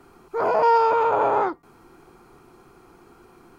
Muffled scream MWP
Screaming into a pillow